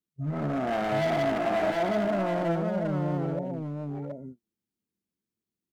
zombie pain1
creepy, game, pain, scary, zombie